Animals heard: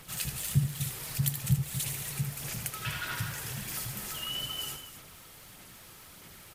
Blue-naped Mousebird